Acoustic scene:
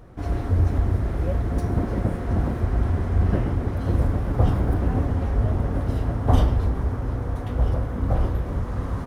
subway